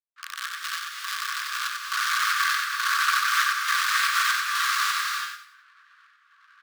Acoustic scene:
cafe